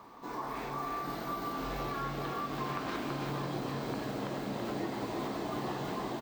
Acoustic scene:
elevator